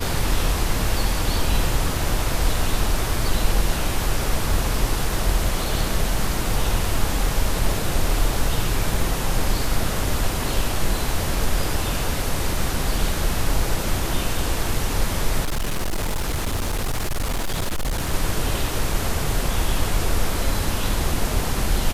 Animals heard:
Red-eyed Vireo